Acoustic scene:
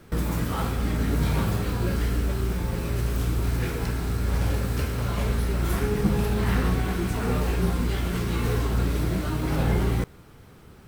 cafe